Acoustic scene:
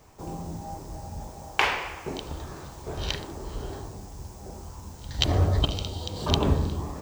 elevator